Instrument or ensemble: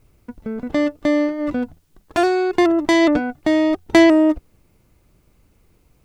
acoustic guitar